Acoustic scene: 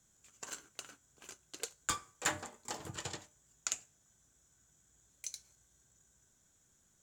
kitchen